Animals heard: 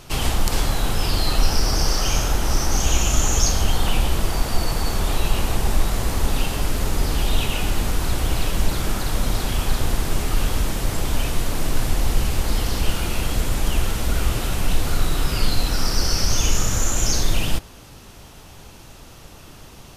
American Crow, Black-throated Blue Warbler, Black-throated Green Warbler, Northern Parula, Ovenbird, Red-eyed Vireo